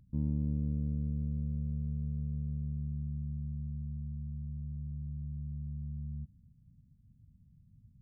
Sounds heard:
bass guitar, guitar, plucked string instrument, musical instrument, music